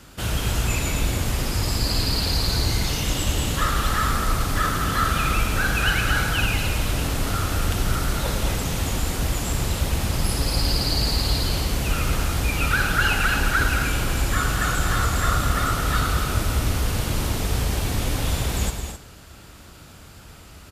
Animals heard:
American Crow, American Robin, Black-capped Chickadee, Blackburnian Warbler, Pine Warbler